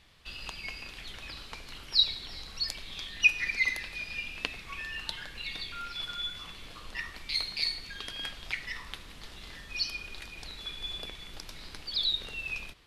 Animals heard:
Apapane, Hawaii Akepa, Iiwi, Warbling White-eye